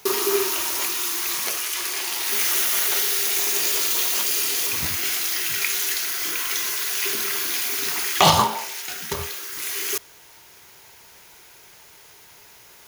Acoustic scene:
restroom